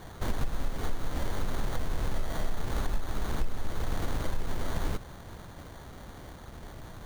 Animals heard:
Black-throated Green Warbler